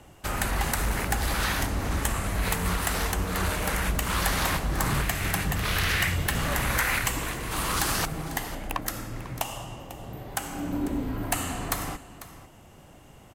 Sonic Postcard AMSP Jiabo Andrés
SonicPostcard, CityRings, AusiasMarch, Barcelona, Spain